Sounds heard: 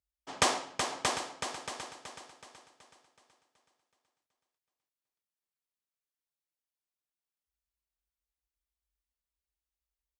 clapping, hands